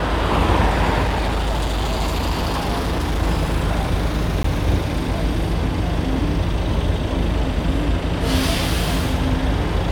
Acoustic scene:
street